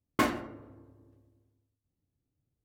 Appliance-Clothes Dryer-Door-Hit-04
The sound of an open clothes dryer door being hit with a finger.
This file has been normalized and background noise removed. No other processing has been done.
Hit, Clothes-Dryer, Metal, Dryer, Appliance, Boom, Door